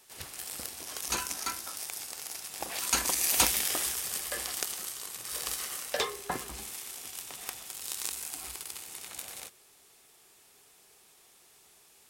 Metallinen ulkogrilli. Grillataan makkaraa. Välineiden kolahduksia, rasvan tirinää. Makkaroita käännellään välillä. Lähiääni. 1'48" ritilä pois grillistä ja siiretään kauemmas. Paikoin vähän lintujen ääniä.
Paikka/Place: Suomi / Finland / Kitee, Kesälahti, Ruokkee
Aika/Date: 12.08.2001